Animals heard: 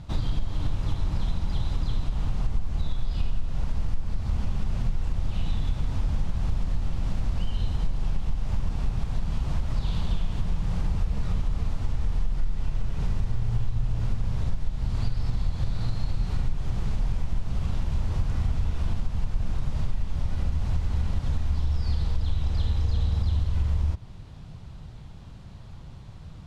Blue-headed Vireo, Eastern Wood pewee, Ovenbird, Pine Warbler